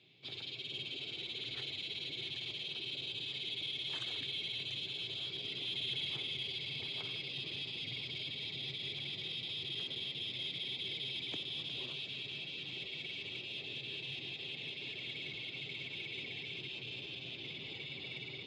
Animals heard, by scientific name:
Henicopsaltria eydouxii